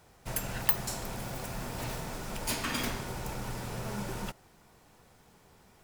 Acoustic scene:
restaurant